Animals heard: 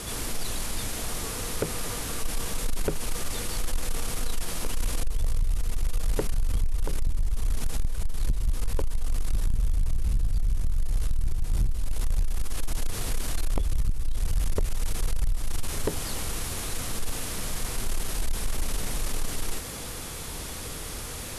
House Finch